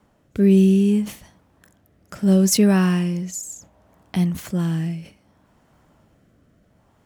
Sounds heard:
female speech and woman speaking, speech, human voice